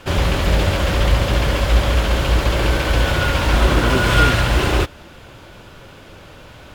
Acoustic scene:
street